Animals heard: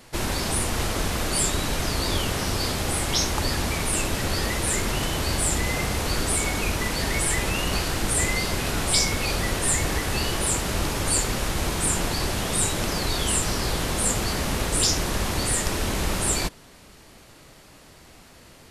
Rufous-collared Sparrow, Yellow-backed Oriole